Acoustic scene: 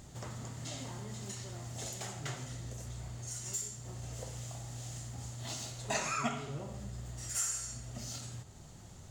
restaurant